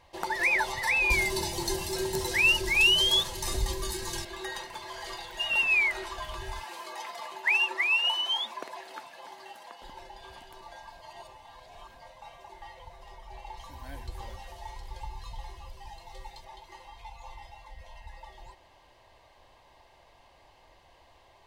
shepherd in the mountain